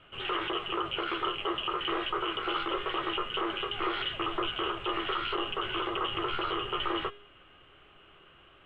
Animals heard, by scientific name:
Boana bischoffi, Boana faber, Scinax perereca, Sphaenorhynchus surdus